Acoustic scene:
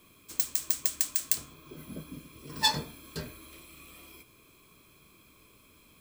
kitchen